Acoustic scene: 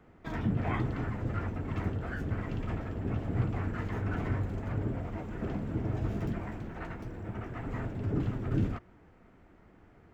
bus